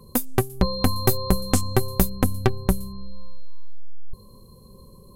Hmasteraz130bpm FeelGoodTime A
130bpm, ambient, chill, feelgood, happy, loops